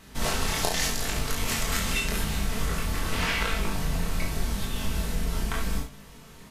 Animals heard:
Red-eyed Vireo